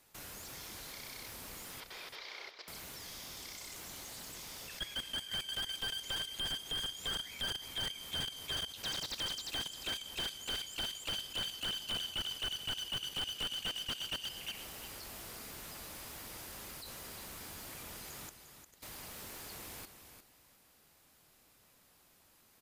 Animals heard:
Mariqua Sunbird, Nubian Woodpecker